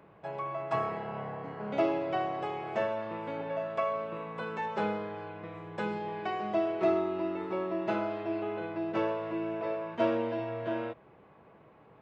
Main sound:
piano